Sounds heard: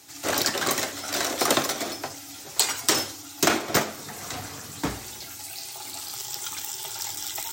cutlery dishes, running water, wardrobe drawer open close